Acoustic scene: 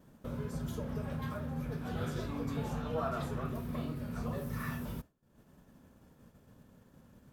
crowded indoor